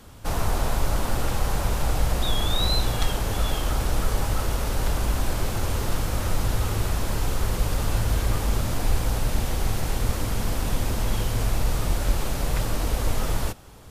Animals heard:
American Crow, Blue Jay, Eastern Wood pewee